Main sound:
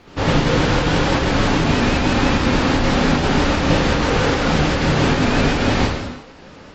slide rail